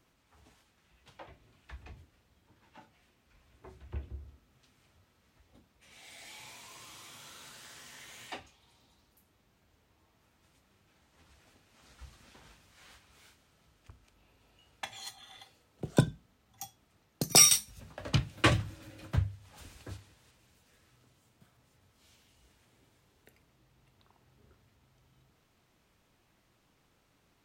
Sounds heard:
cutlery dishes, footsteps, running water, wardrobe drawer open close